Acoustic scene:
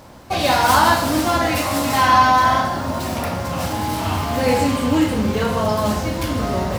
cafe